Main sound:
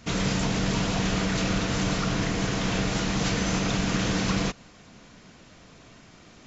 pump